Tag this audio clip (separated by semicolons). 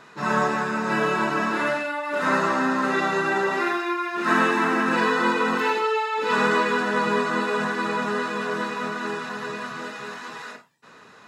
fantasy; levelup; adventure; rpg; game; success; victory; piano